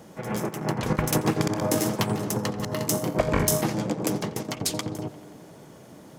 Drumloop with gong (in pain)
remix of 'drumloop with gong' (also available), not so static anymore.
drums, glitch, loop, mangled